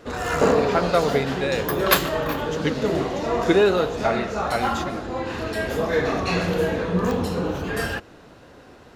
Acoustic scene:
restaurant